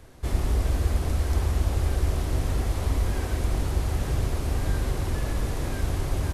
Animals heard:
American Crow